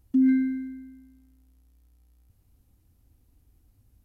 Fm Synth Tone 04